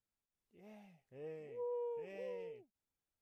This audio represents whe a group of people celebrate something.
Celerating, Party, Sound